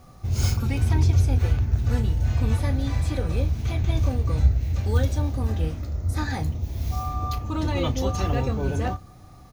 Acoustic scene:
car